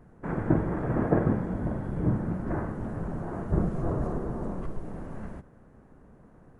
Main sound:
thunder